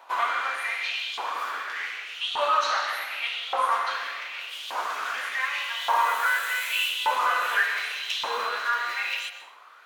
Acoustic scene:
subway station